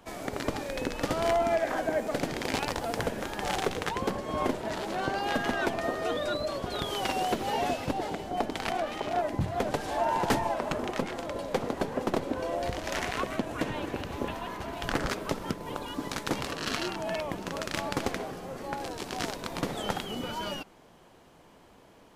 New Year's eve 2010 in Kreuzberg, Berlin. Fireworks flying about, exploding in trees making the snow drop on top of the Zoom H2. Very lively, lots of young people bringing crackers and champagne and having a good time in the freezing cold.